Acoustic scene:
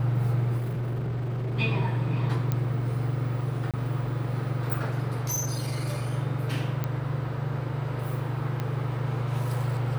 elevator